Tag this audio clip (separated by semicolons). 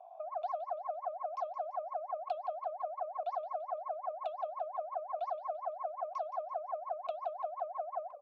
computer; weird; aliens; space; laser; ship